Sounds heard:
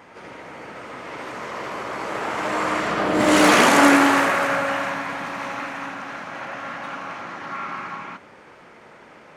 truck, motor vehicle (road), vehicle